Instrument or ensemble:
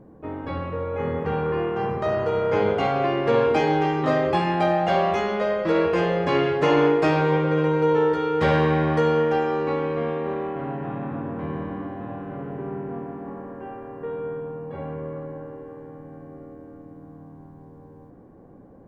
solo piano